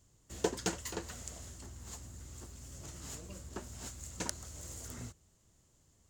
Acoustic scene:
restaurant